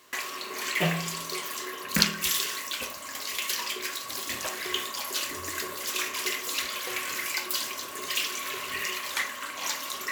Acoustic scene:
restroom